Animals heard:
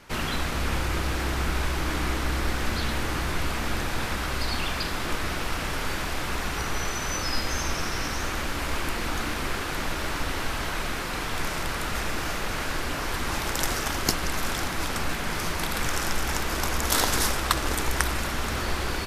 Black-throated Blue Warbler, Black-throated Green Warbler, Red-eyed Vireo